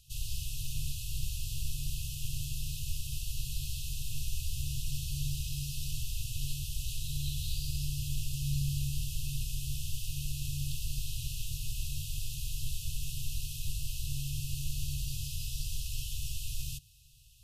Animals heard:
Black-throated Blue Warbler